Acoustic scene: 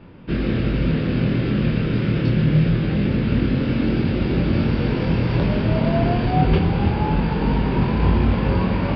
subway